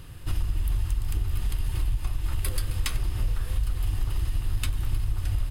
Recording of the fire crackling in fireplace in early spring mid-afternoon.
Recorded with Zoom H1
No eq or effects added. Recording levels normalized in Sound Forge Pro.
Enjoy!